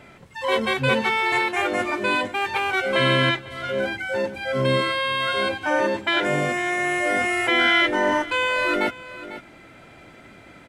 This is a very old and particular instrument named "Organillo" playing a milonga tune.
music, old-instrument